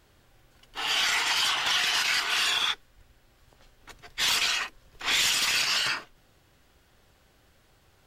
I recorded this sound back in 2002. Made taking a piece of tile and scrapping it across the floor.